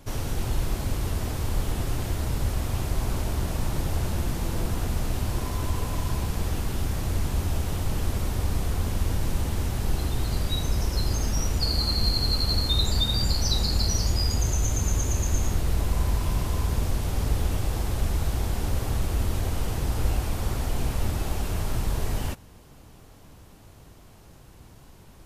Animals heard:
Hairy Woodpecker, Winter Wren